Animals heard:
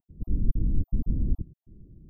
American Crow, Red-eyed Vireo